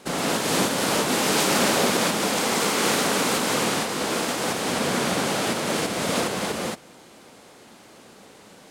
BEACH BIG WAVES STORM
beach, storm, waves, sea